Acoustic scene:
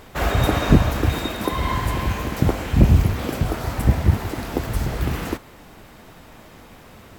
subway station